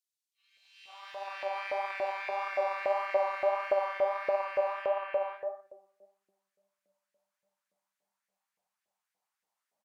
violin arco non vib G2
violin arco non vibrato